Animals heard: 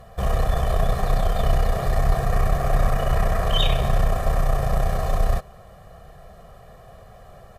Blue-headed Vireo, Common Yellowthroat, Purple Finch